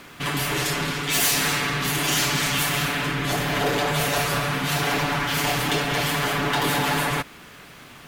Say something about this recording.
Radio Interference
I'm not really sure what i was going for, but it turned out to be this. I'd describe it as aliens trying to communicate with humans through radio or something. Original sound was me kicking snow off of a small bush. Recorded on my iPhone8. Edited in Audition.
data, bionic